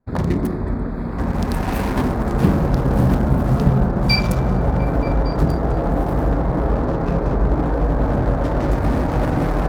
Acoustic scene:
elevator